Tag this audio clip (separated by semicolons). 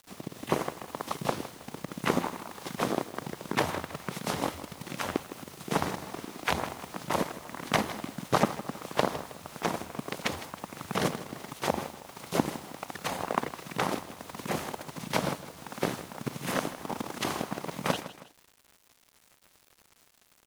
footsteps; snow; walking